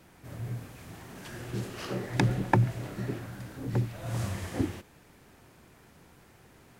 Ecole Olivier Métra, Paris. Field recordings made within the school grounds. Someone plays the metal staircase with a wooden spoon.